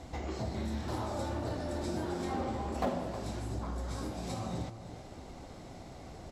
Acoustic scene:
cafe